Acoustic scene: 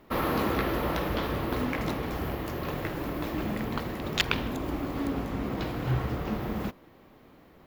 subway station